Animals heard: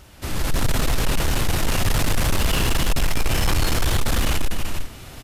Black-throated Green Warbler, Red-eyed Vireo